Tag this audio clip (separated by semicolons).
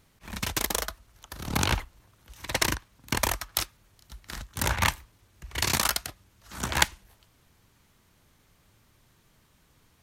Spiral; Notebook; SFX